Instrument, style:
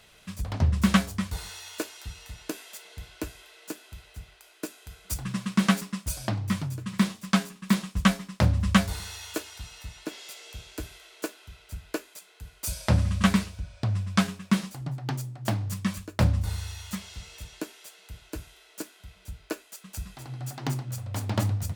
drum kit, latin